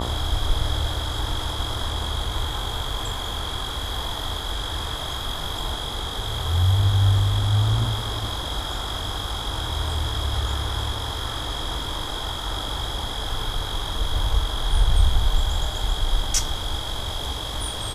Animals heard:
Black-capped Chickadee, Gray Catbird, unidentified bird